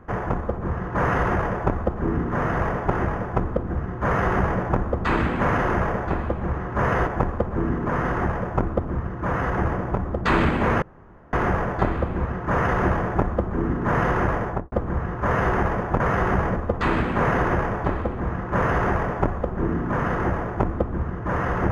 atmospheric drums for layering